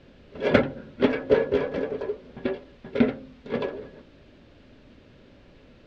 the sound of a cover on the end of a stove pipe as it is rattled by
wind (wind is not heard); not processed; recorded here in Halifax
field-recording, rattle, stove-pipe, wind